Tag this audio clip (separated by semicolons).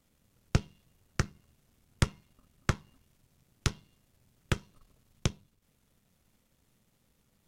basketball; bounce; bouncing